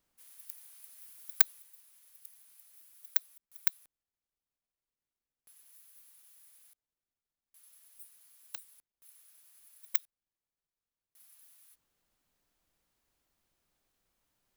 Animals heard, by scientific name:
Poecilimon hamatus